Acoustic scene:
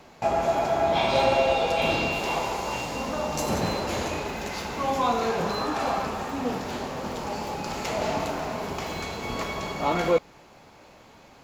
subway station